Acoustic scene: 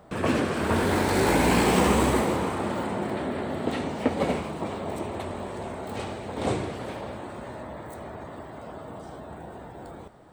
residential area